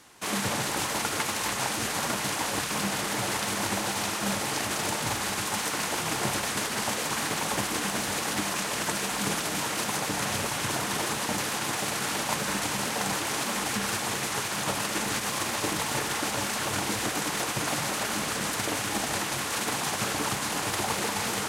water cascading out of retreating Solheimajokull glacier, Southern Iceland. Shure WL183, FEL preamp, Edirol R09 recorder
climate-change, field-recording, flickr, glacier, global-warming, iceland, nature, water, waterfall